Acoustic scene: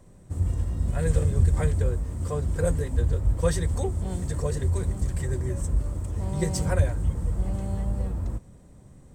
car